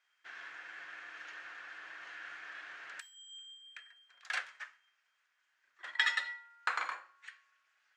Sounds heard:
cutlery dishes, microwave